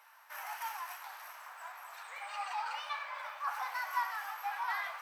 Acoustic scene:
park